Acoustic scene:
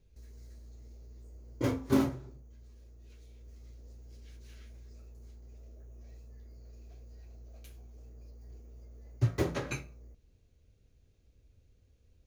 kitchen